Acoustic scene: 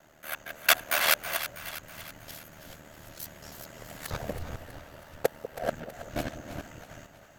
kitchen